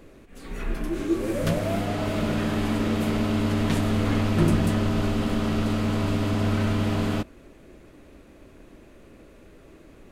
historicum elevator 031111
03.11.11: about 15.00. the lift in Collegium Historicum (Adam Mickiewicz University) on Sw. Marcin street.